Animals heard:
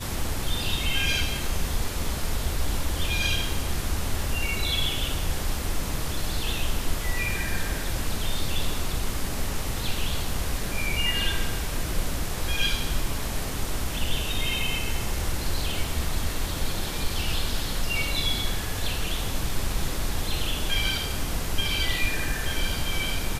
Blue Jay, Ovenbird, Red-eyed Vireo, Wood Thrush